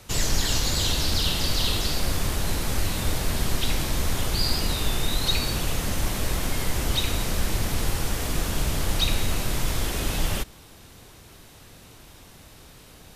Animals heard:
American Robin, Black-and-white Warbler, Black-throated Blue Warbler, Eastern Wood pewee, Ovenbird